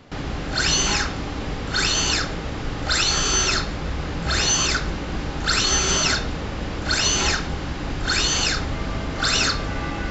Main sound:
slide rail